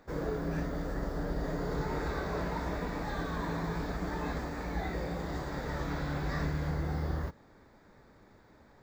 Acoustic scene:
residential area